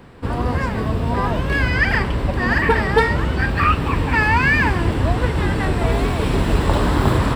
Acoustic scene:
residential area